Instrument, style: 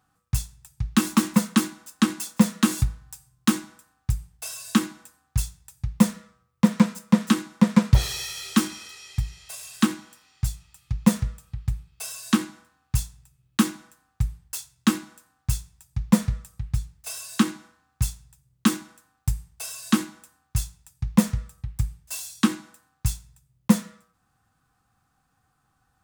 drum kit, funk